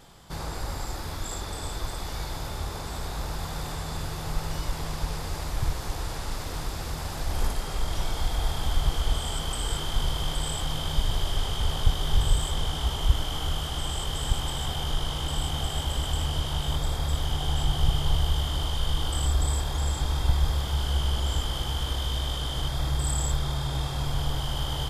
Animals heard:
Cedar Waxwing, Gray Catbird